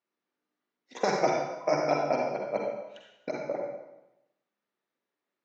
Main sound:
laughter